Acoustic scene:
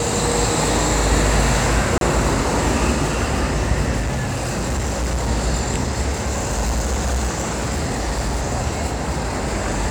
street